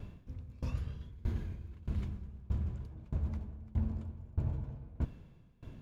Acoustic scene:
car